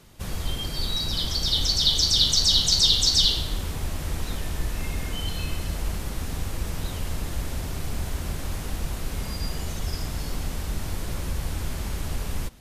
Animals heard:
Hermit Thrush, Ovenbird